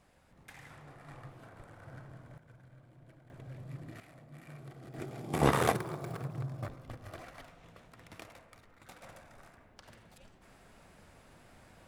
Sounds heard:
skateboard, vehicle